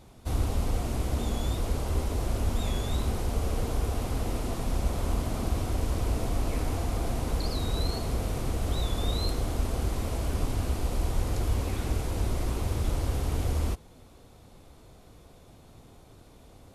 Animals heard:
Eastern Wood-Pewee